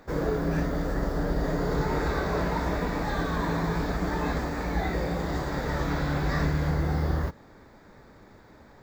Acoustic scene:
residential area